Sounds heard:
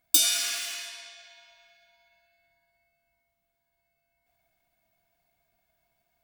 hi-hat, cymbal, percussion, musical instrument, music